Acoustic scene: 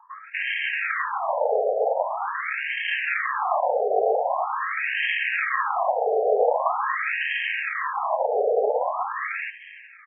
subway station